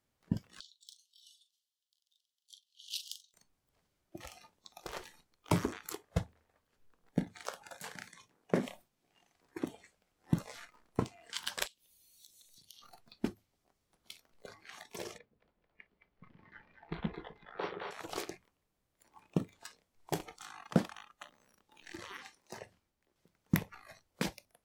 concrete 18b trekkingboots shuffle
Shuffling on concrete: trekking boots. Recorded with a ZOOM H2 in a basement of a house, normalized with Audacity.